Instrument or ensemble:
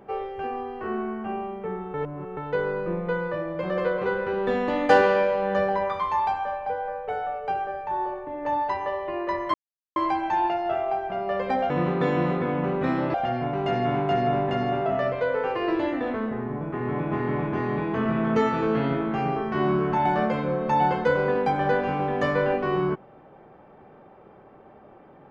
solo piano